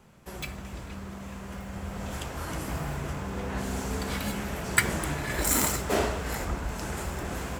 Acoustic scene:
restaurant